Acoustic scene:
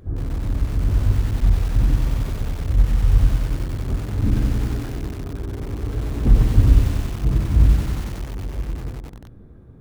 car